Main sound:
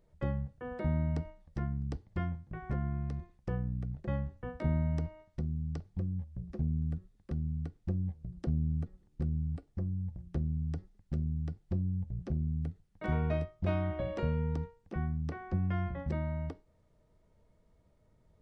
piano